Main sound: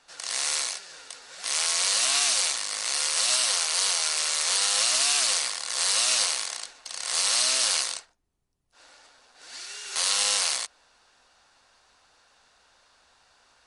power drill